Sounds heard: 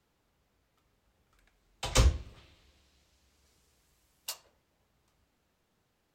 door open close, light switch